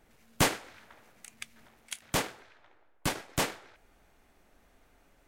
three shots and reload
Three gunshots, then reload and another four shots.
shot, boom, bangs, series, reload